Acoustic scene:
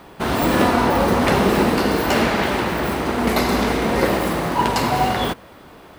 subway station